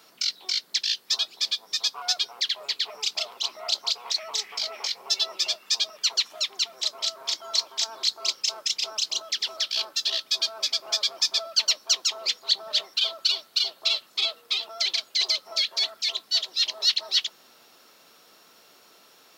Song of a Reed Warbler (thanks Reinsamba), crystal clear and very close. The bird was two m away inside vegetation but I couldn't see him. In background, Greater Flamingo, insects, a very distant airplane. Recorded near Centro de Visitantes Jose Antonio Valverde (Donana, S Spain) using Sennheiser MKH60 + MKH30 into Shure FP24 and Edirol R09 recorder, decoded to mid/side stereo with Voxengo free VST plugin
birds, ambiance, donana, south-spain, nature, acrocephalus, field-recording, marsh